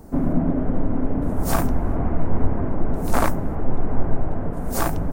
walking in snowstorm
steps, footstep, snowstorm, cold, snow, walk, walking, wind, footsteps